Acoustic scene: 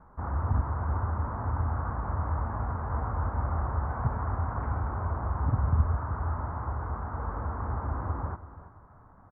park